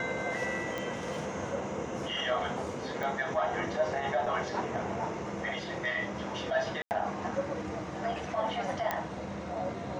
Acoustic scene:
subway